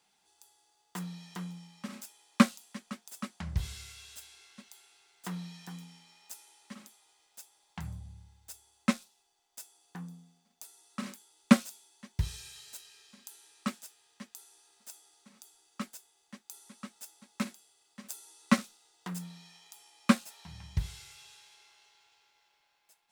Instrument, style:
drum kit, jazz